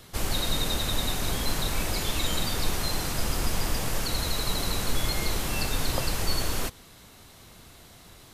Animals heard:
Winter Wren